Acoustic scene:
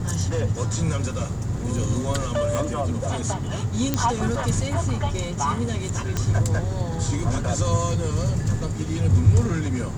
car